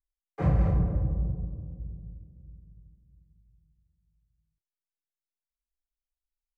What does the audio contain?
Deep Hit
Only one simple hit that I made on Fl Studio 10, adding to a Kick a lot of reverb and getting off the dry mode. I hope you like it ;)
Suspense, Deep, Hit